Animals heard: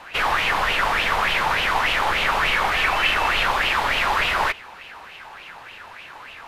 Dark-eyed Junco, Swainson's Thrush